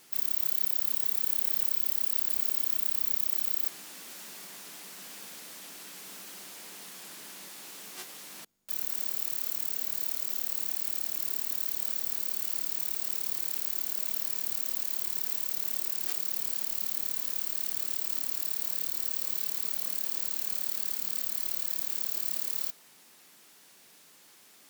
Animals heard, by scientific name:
Anelytra tristellata